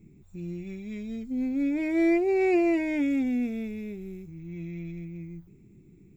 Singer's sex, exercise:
male, scales